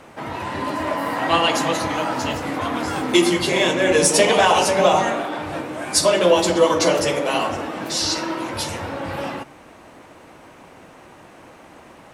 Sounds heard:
chatter, speech, human voice, human group actions